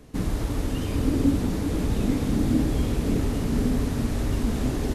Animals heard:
Gray Catbird